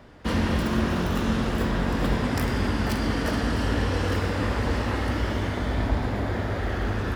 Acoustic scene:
street